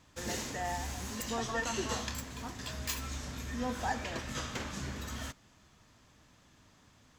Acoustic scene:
restaurant